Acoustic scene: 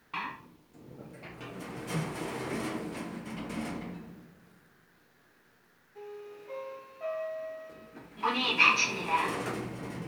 elevator